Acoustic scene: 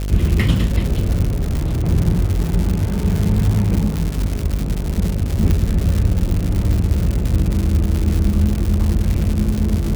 bus